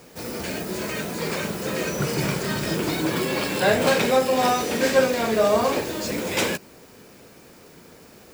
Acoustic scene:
crowded indoor